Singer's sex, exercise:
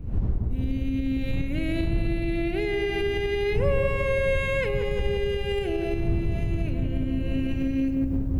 female, arpeggios